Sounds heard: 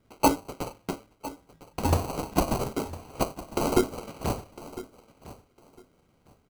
tools